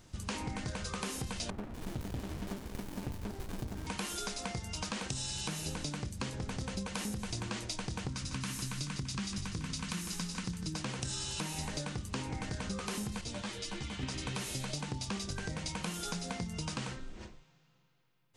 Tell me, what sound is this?
side stepping
a small bit of a song that i made that i think sounds cool with beat programed on reasons redrum with phased piano and strings.